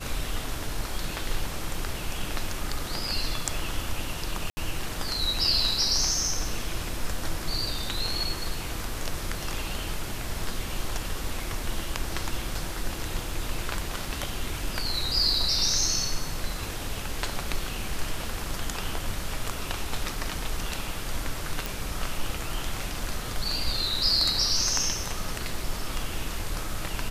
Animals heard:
Black-throated Blue Warbler, Eastern Wood pewee, Red-eyed Vireo